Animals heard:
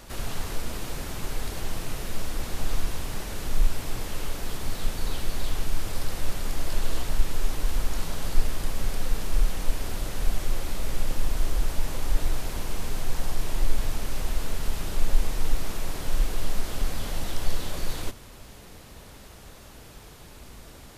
Ovenbird